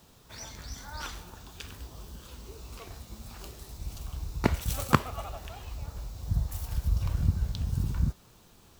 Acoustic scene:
park